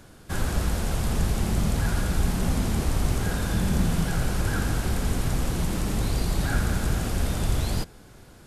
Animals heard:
American Crow, Eastern Phoebe